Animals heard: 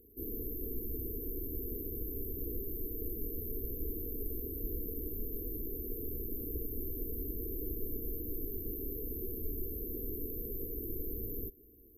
American Robin, Ovenbird, Pine Warbler, Veery